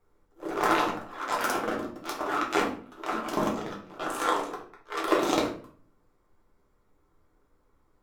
Balloon Scrunch Multiple 2
Recorded as part of a collection of sounds created by manipulating a balloon.
Ballon, Footstep, Leaf, Multiple, Rubber, Stretch